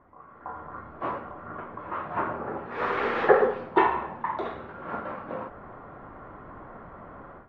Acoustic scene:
restroom